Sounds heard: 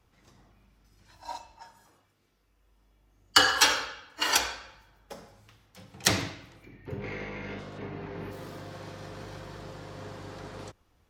cutlery dishes, microwave